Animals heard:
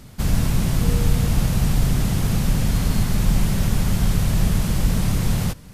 Black-throated Green Warbler, Mourning Dove